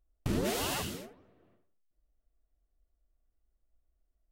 Pick-up Fuel
From a collection of sounds created for a demo video game assignment.
Created with Ableton Live 9
Absynth
Recording:Zoom H4N Digital Recorder
Bogotá - Colombi
Fuel, electronic, Video-game